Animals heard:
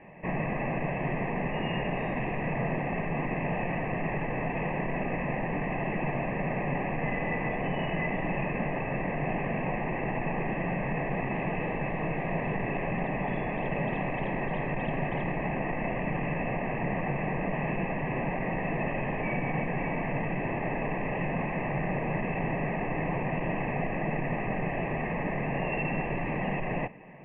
Black-throated Green Warbler, Hermit Thrush, Ovenbird